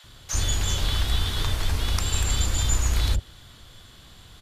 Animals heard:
Black-capped Chickadee